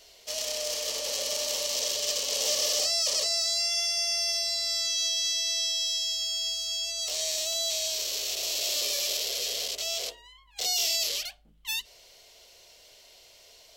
Random Balloon Sounds
Some unused balloons sounds